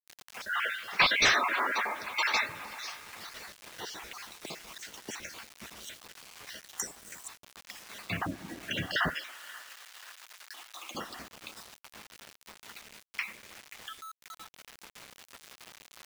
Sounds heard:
footsteps, phone ringing